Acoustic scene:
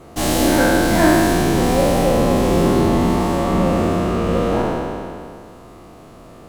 subway